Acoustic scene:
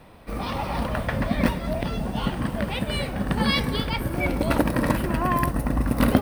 park